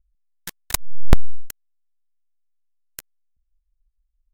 created by importing raw data into sony sound forge and then re-exporting as an audio file.
harsh, glitches